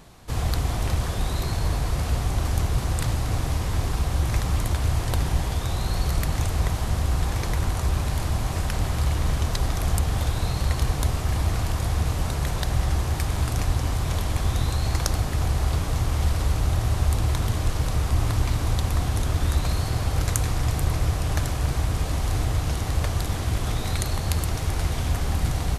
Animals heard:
Eastern Wood-Pewee